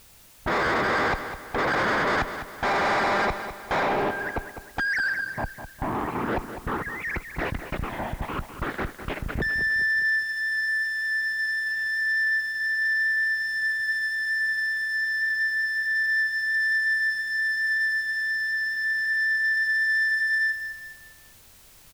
sound from a gdr robotron data cassette